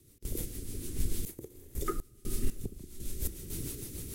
Guinea pig is running inside his cage